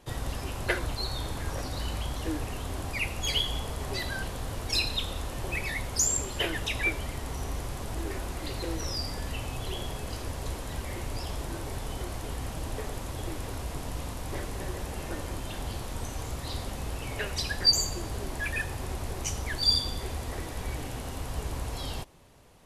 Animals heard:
Gray Catbird